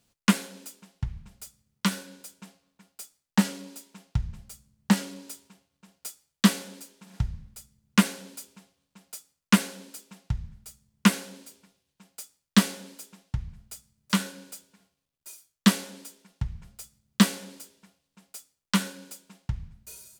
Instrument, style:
drum kit, country